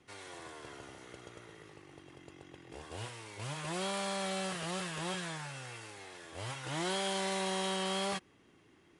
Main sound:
chainsaw